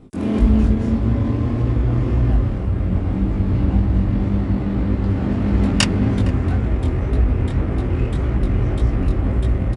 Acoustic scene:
car